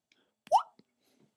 A quick water droplet sound.
water, drop, boop, faucet